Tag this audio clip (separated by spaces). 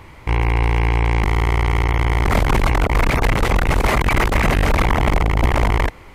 abstract angry bitcrush broken crunchy crushed destruction digital distorted effect electronic extreme glitch harsh hiss intense noise noisy sound-design squinched strange synth synthesized